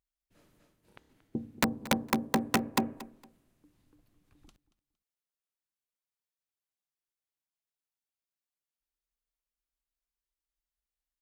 The sound of a steady knock on a glass pane. It was recorded with Zoom H4n's stereo microphone.
window, glass, knocking